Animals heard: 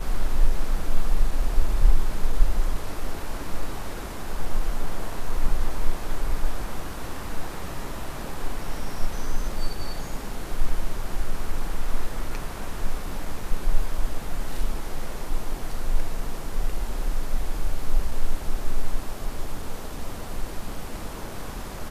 Black-throated Green Warbler